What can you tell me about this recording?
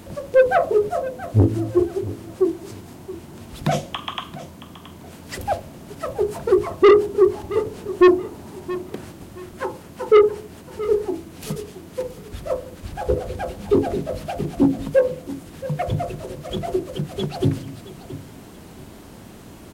Wiping a window with a cloth